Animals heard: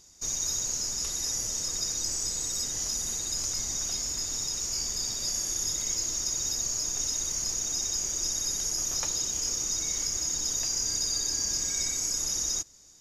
Long-billed Woodcreeper, Spot-winged Antshrike, unidentified bird